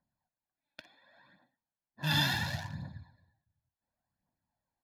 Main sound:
sigh